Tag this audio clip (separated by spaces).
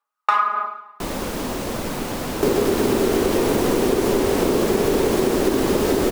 bass multisample reaktor